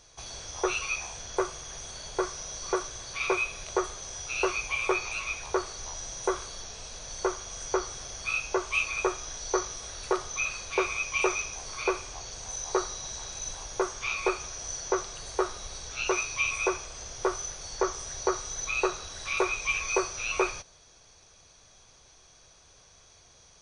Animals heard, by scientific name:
Boana albomarginata, Boana faber